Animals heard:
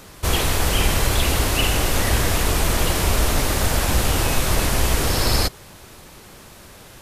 Black-headed Grosbeak, Hermit Warbler, Orange-crowned Warbler